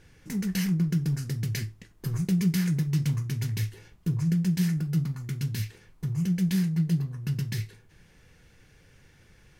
Loop2 005 OverTheTopTomFill
I recorded myself beatboxing with my Zoom H1 in my bathroom (for extra bass)
This is a rather over-the-top tom fill at 120bpm.
120bpm, Dare-19, beatbox, fill, loop, percussion, rhythm, rhythmic, tom